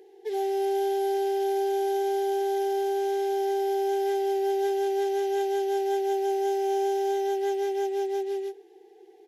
Flute Dizi C 067 G5
Flute Dizi C all notes + pitched semitones
C, Dizi